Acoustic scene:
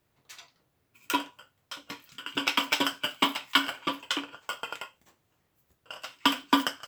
kitchen